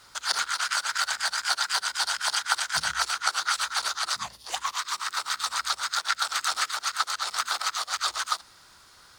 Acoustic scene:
restroom